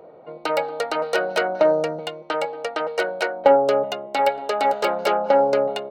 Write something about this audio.
130BPM
Ebm
16 beats
Synth, Sculpture, Logic